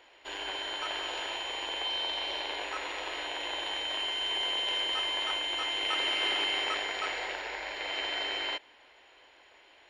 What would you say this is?
shtwv110108 c2 bleep
Shortwave radio sounds;